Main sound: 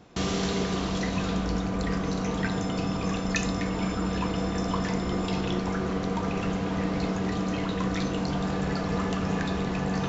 pump